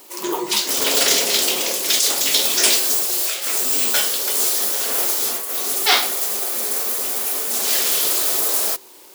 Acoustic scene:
restroom